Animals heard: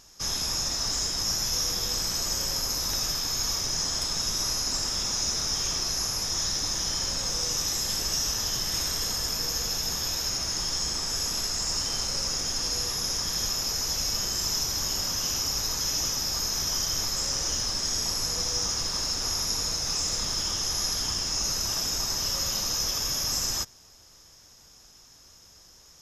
Plain-winged Antshrike, unidentified bird